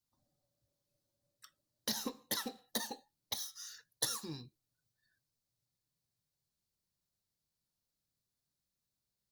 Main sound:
cough